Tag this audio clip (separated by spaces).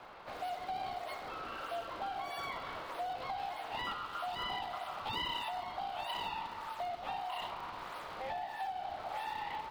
ambiance ambience ambient atmosphere bird bird-lake birds bird-sea birdsong crane crane-dance cranes field-recording flying general-noise nature Sounds soundscape spring wings